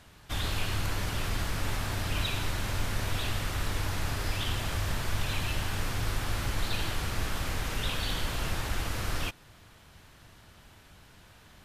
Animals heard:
Red-eyed Vireo